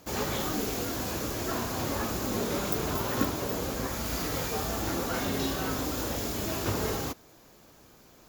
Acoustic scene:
restaurant